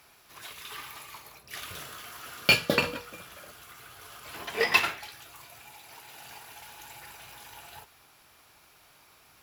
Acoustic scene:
kitchen